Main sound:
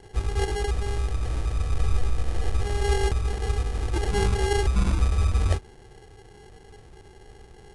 mosquito